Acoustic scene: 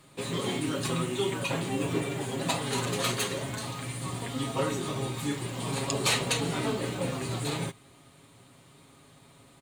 crowded indoor